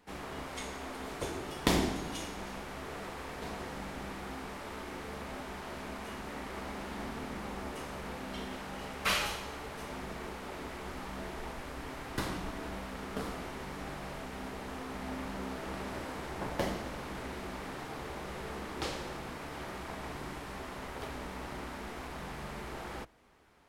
PAISAGEM SONORA 03-ACADEMIA LUTA
Paisagem sonora de academia captada com microfones internos do gravador Zoom H1; pertencente à categoria de Sons de Sociedade, de acordo com a metodologia de Murray Schafer, dentro do tema de sons de combate ou luta.
Gravado para a disciplina de Captação e Edição de Áudio do curso Rádio, TV e Internet, Universidade Anhembi Morumbi. São Paulo-SP. Brasil.